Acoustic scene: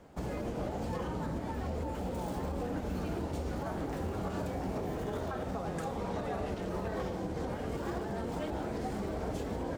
crowded indoor